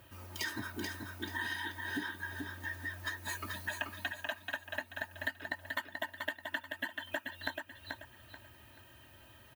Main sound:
laughter